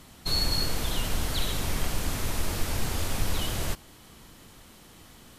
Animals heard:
Blue-headed Vireo, Eastern Wood pewee